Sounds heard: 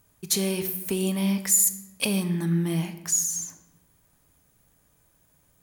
female speech and woman speaking, speech, human voice